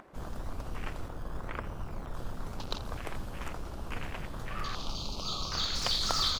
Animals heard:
American Crow, Ovenbird